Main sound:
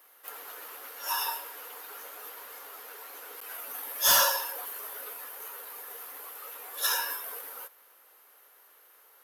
sigh